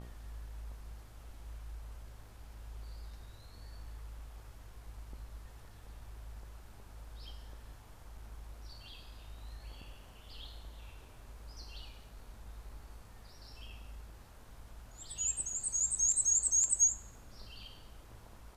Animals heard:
Black-and-white Warbler, Eastern Wood pewee, Red-eyed Vireo, Scarlet Tanager